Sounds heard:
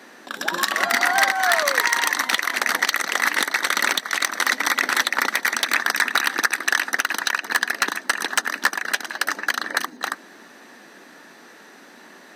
applause, cheering, human group actions